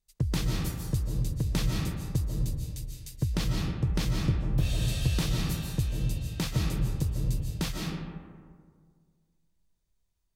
hip hop drum loop by Voodoom Prod created with Logic Pro